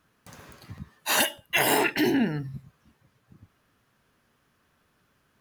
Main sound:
throat clearing